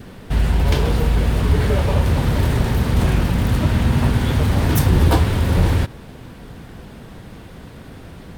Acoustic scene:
bus